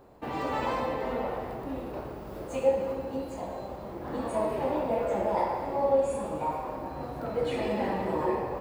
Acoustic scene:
subway station